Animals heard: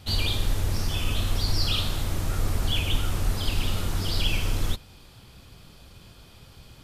American Crow, Red-eyed Vireo